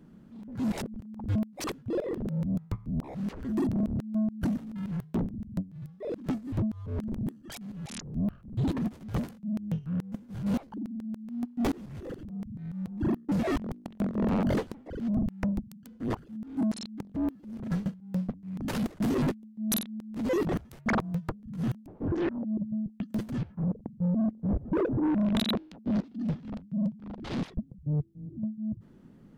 blok random tones/textures
BLOK modular set to bang on random keys/throw random parameters in various places. Sort of a kind of FM synthesis but I'm pretty sure BLOK can do a lot of extra things like place filters/waveshapers after the modulator but before the main oscillator. Don't want to give away much else but you can improv random textures by drawing in a waveshaper window/right-click to drag the drawing from one side to another. Also you can use the atan button to scale the notes on some sort of curve by distorting the note values. I could've added delay/reverb/EQ/ ambience but I wanted it to be as dry as possible because that's personally what I look for, raw sounds that you can choose to change if you like
pitch-shift, distortion, modular, filters, electronic, FM, digital